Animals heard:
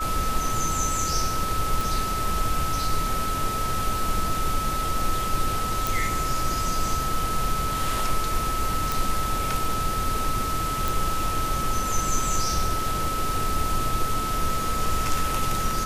American Redstart, Least Flycatcher